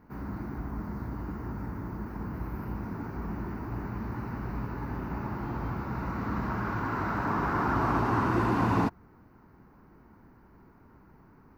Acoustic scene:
street